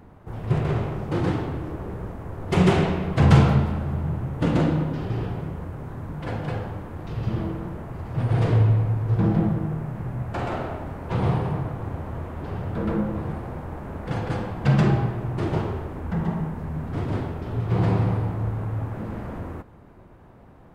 under Leningradskiy bridge4
The roar of a bridge, when the cars drive over the bridge. Left river-side.
Recorded 2012-09-29 04:15 pm.
2012, Omsk, Russia, atmo, atmosphere, bridge, cars, noise, roar, rumble